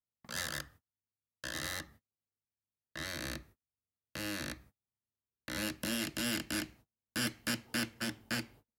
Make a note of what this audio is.
sounds produced rubbing with my finger over a polished surface, my remind of a variety of things
door, groan, grunt, screeching